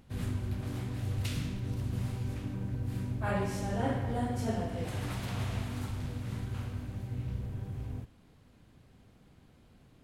Sound of a yoga lesson in a small gym
chill-out, gym, relax, yoga